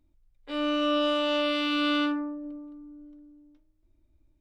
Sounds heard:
bowed string instrument, musical instrument, music